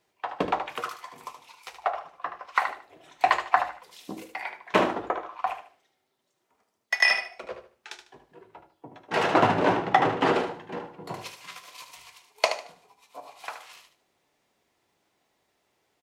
Doing dishes
Doing the dishes.
Recorded with a Sennheiser MKE 600 shotgun mic, an Mbox II and Macbook.